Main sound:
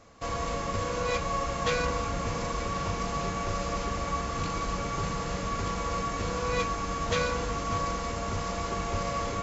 slide rail